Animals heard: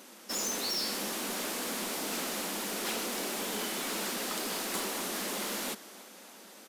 Brown Creeper